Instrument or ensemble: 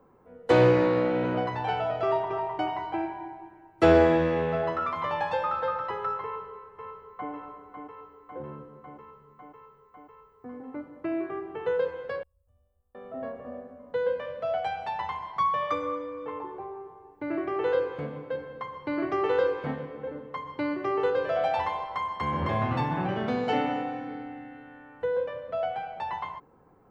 solo piano